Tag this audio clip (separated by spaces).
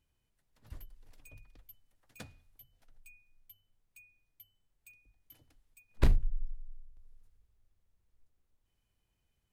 car door elantra foley h1 opening zoom